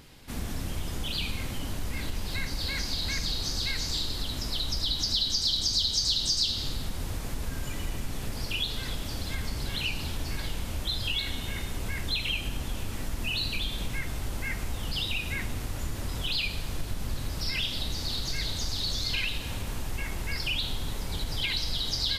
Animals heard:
Ovenbird, Red-eyed Vireo, White-breasted Nuthatch